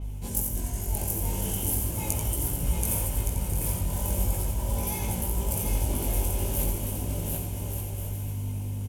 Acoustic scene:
residential area